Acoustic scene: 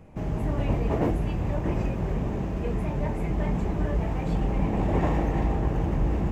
subway